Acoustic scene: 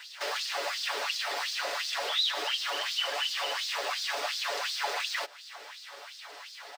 park